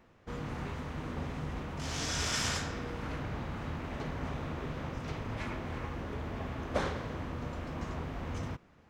Construction Site sound - Take 2
ambience, ambient, atmo, atmos, atmospheric, background-sound, construction, loud, noise, rumble, site, soundscape, white-noise